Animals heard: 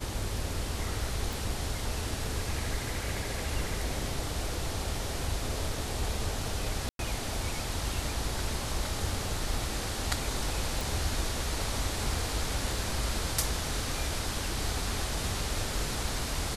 American Robin, Red-bellied Woodpecker